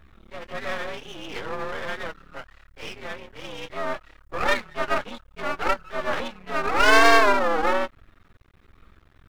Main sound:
singing